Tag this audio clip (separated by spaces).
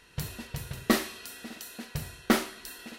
16 drum